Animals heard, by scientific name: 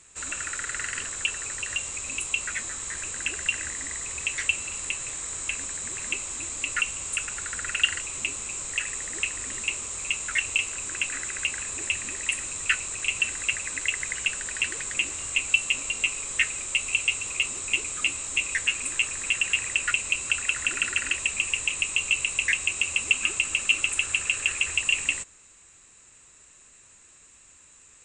Boana bischoffi, Leptodactylus latrans, Sphaenorhynchus surdus